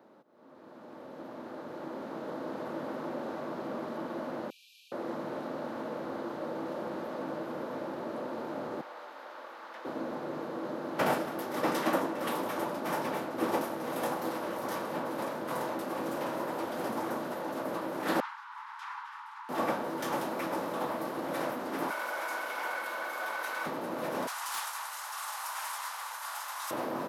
FACTORY Industrial Shredder
Here is an industrial shredder which is shredding shoe sole for recycling purposes.